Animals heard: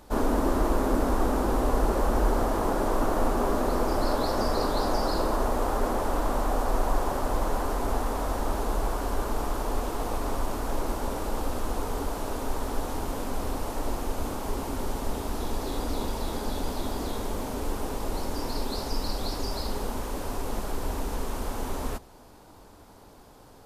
Common Yellowthroat, Ovenbird